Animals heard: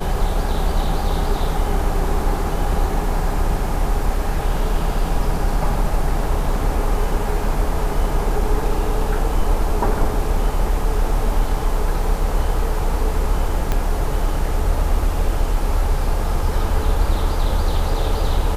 Ovenbird, Red-winged Blackbird